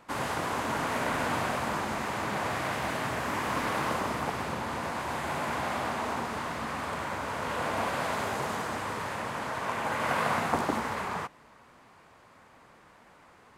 Crossing a City Intersection by Foot
Crossing the intersection of Los Feliz Bl and Riverside Dr in Los Angeles, CA at approx 7pm.
los-angees, road, traffic